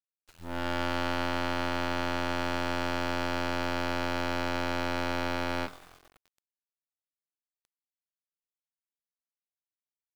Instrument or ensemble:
accordion